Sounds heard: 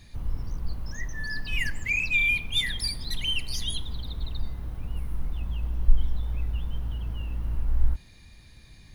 bird vocalization and bird call and bird song, bird, wild animals, animal